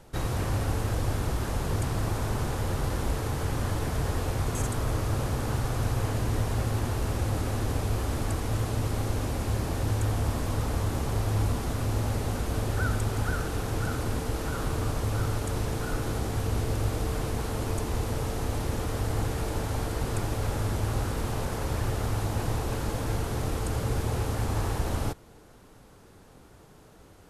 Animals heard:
American Crow